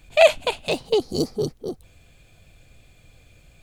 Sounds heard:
laughter, human voice